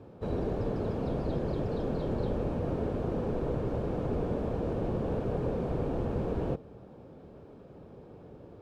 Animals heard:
Ovenbird, Winter Wren